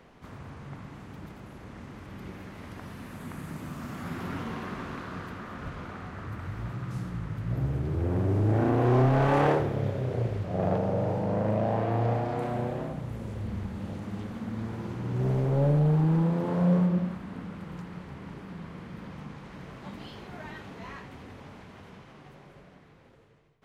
Zoom H2N recording of street sounds on Main Street, Winnipeg Manitoba, Canada.